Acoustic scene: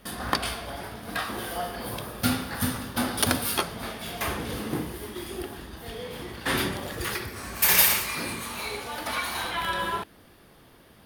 restaurant